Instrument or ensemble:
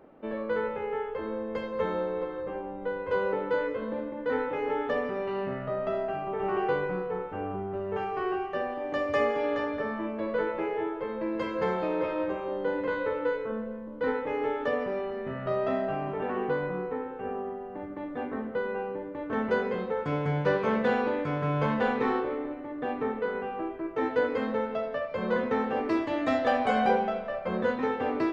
solo piano